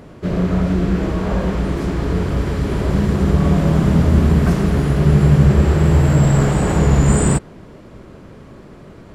Calle desde terraza
Ambiente de calle tomado desde una terraza en el centro de la Ciudad
street, ciudad, ambiente, field-recording, city, ambience, trafico, traffic, calle